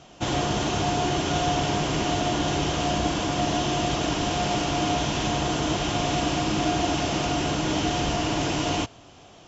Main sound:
fan